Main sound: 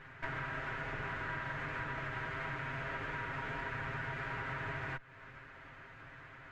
fan